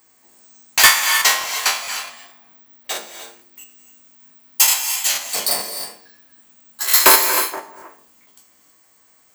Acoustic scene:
kitchen